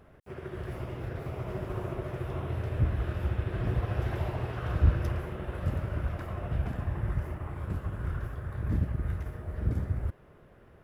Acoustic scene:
residential area